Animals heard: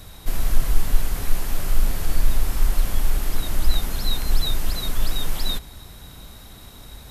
American Pipit, White-crowned Sparrow